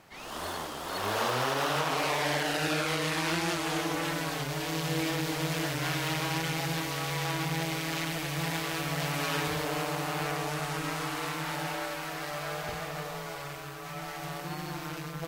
15Y08M20-Drone Take Off 01
A quadcopter-style drone takes off, and hovers at a distance.
Swarm, Drone, Bee, Propelllers